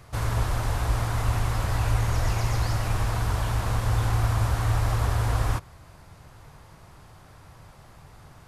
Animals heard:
Yellow Warbler